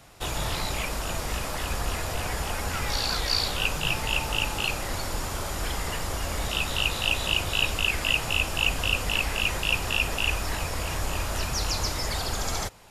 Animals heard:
Yellow-breasted Apalis